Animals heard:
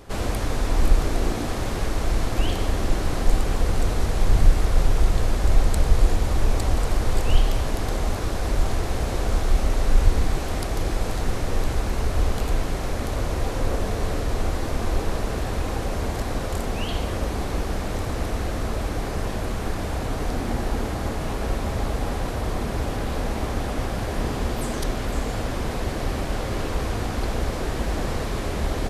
Great Crested Flycatcher